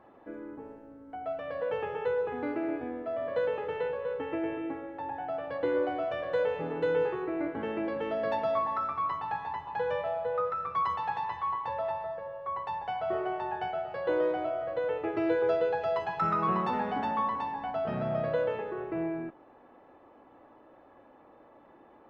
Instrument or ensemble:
solo piano